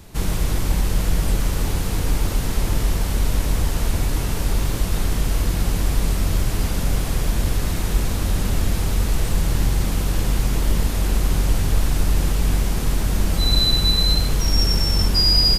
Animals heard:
White-throated Sparrow